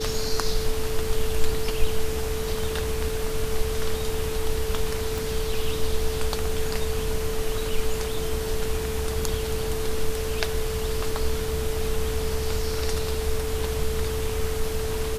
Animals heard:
Chestnut-sided Warbler, Red-eyed Vireo